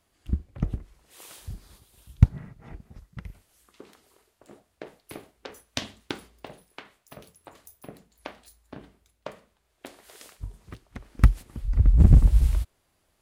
Footsteps Office
Footsteps, Interior